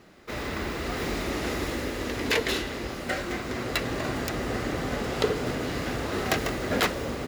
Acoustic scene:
crowded indoor